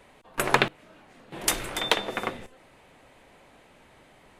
This sound is when someone kicks the ball in the “Futbolin”.
UPFCS12, cafeteria, campus-upf